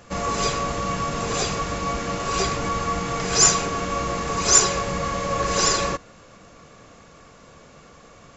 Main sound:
slide rail